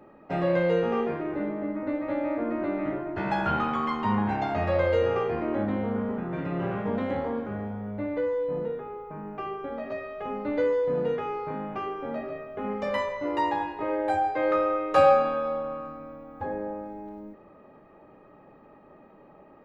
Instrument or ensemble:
solo piano